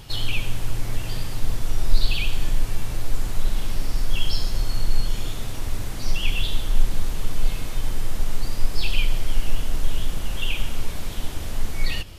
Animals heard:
Black-throated Green Warbler, Eastern Wood pewee, Red-eyed Vireo